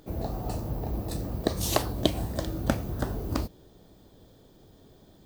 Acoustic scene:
residential area